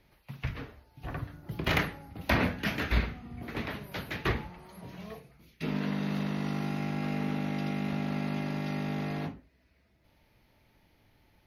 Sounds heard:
coffee machine, footsteps